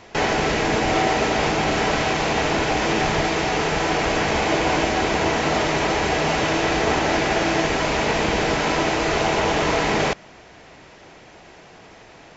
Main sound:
fan